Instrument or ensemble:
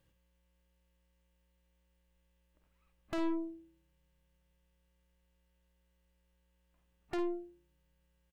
electric guitar